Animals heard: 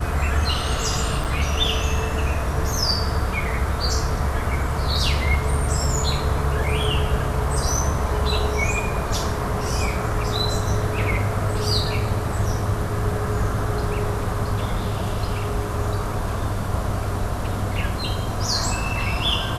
Gray Catbird, Red-winged Blackbird